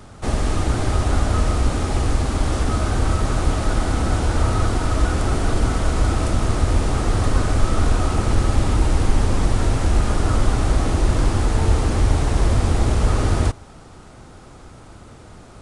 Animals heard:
Canada Goose